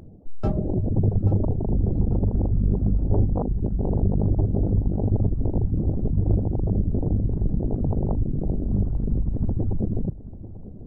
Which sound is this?
back to the tasting room
Dark and creepy sound made with Omnisphere 2 and Ableton.